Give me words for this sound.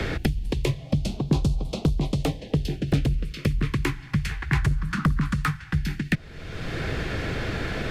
Zajo loop33 rollerbeat
remix of a downtempo beat added by Zajo (see remix link above)
delay, phaser, distorsion and compression
electro, hiphop